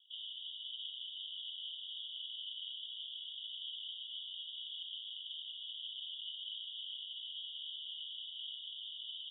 Tumble dryer running in the basement